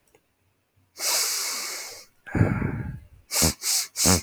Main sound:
sniff